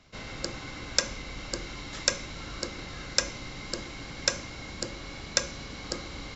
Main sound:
valve